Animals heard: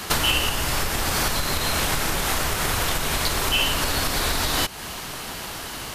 Black-throated Green Warbler, Ovenbird, Scarlet Tanager